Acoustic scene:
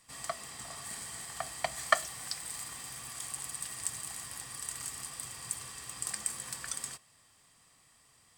kitchen